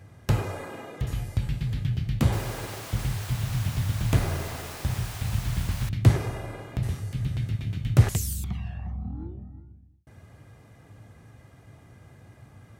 Cut off the last bit and you have a punchy kick drum loop....
atonal, beat, drum, percussive, quavers, semi, shot